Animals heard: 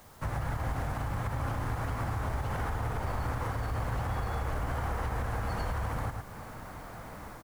Blue Jay, Red-winged Blackbird